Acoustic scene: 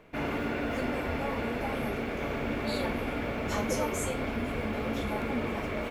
subway